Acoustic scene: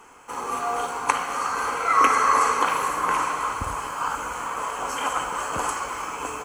subway station